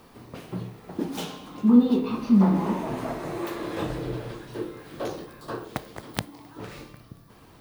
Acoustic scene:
elevator